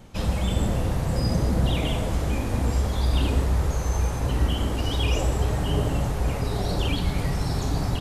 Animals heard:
Gray Catbird, Red-eyed Vireo